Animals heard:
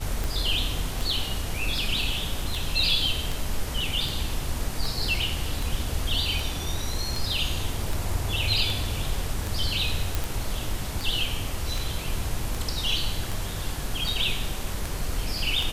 Black-throated Green Warbler, Eastern Wood pewee, Red-eyed Vireo, Scarlet Tanager